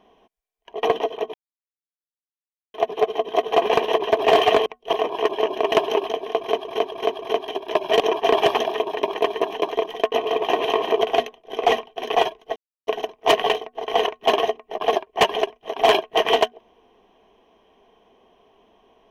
A contact microphone recording spoons jangling.